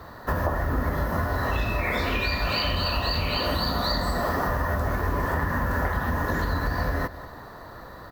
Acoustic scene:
park